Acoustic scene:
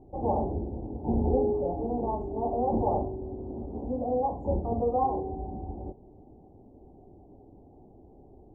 subway